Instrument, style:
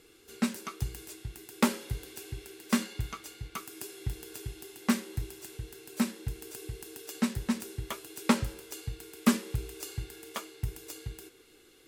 drum kit, latin